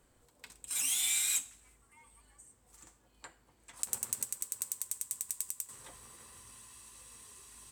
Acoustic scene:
kitchen